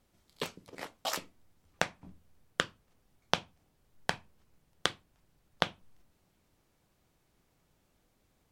concrete 09b highheels shuffle tap
Shuffling on concrete: high heels. Recorded with a ZOOM H2 in a basement of a house, normalized with Audacity.
footstep, step, steps, footsteps